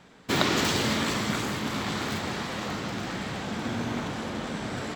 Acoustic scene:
street